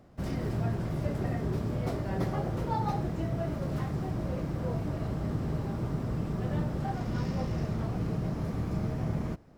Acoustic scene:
subway